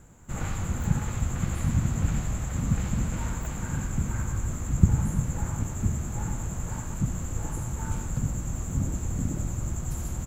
This is a recording I took in my back yard on the 4th of July 2014. There are the sounds of crickets as neighborhood fireworks being set off faintly in the background sounding almost like a war zone. The house is off a busy street, so there is also some traffic sounds. Neighborhood dogs bark at the fireworks faintly in the background.